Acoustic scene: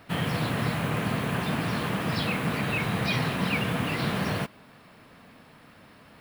park